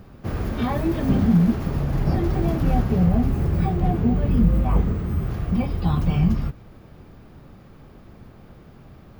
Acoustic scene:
bus